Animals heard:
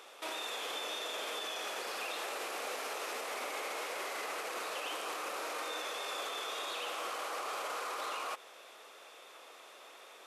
Blue Jay, Red-eyed Vireo